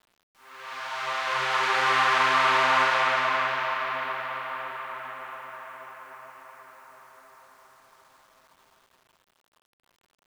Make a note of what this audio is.
distant rise 3
a dark and distorted riser pad sample